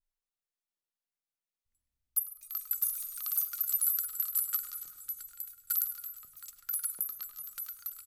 TEC9 Cart Montage
Lots of empty Rifle cartridges being dropped on concrete, originally used as SFX for spent cartridges dropping out a pair of machine guns. It's been sweetened up jangling a bunch of keys put low down in the mix to give it some extra zing.
shell, spent, case, casing, cartridge, rifle, empty, 9mm